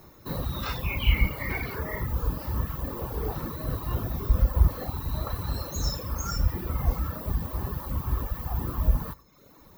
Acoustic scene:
park